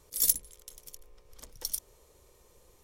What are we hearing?
sons cotxe claus 2 2011-10-19
car, field-recording, sound